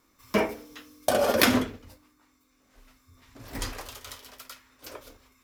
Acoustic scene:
kitchen